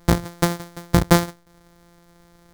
Combo Break 2
Combination break made in FL Studio 20.
beat, beats, breakbeat, combo, dnb